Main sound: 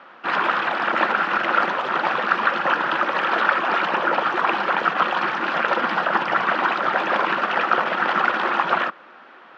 stream or river